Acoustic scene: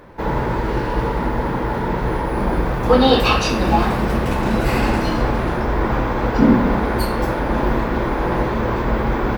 elevator